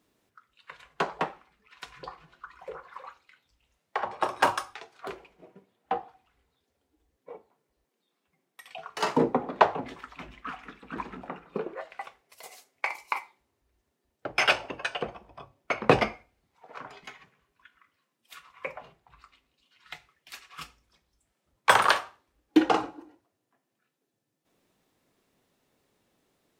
Doing dishes
Doing the dishes.
Recorded with a Sennheiser MKE 600 shotgun mic, an Mbox II and Macbook.